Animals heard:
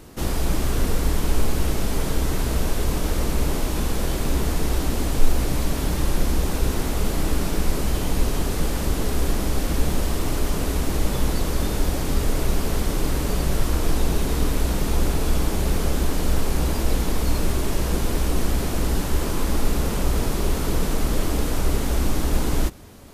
Winter Wren